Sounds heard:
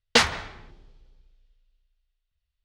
clapping, drum kit, percussion, musical instrument, music, hands